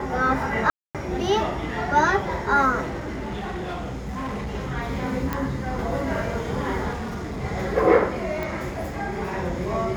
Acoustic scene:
crowded indoor